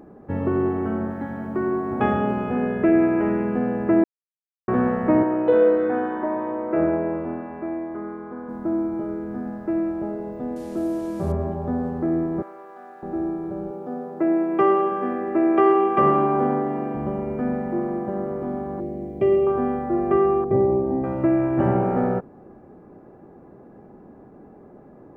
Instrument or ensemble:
solo piano